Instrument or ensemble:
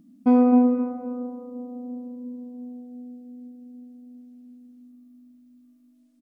dan tranh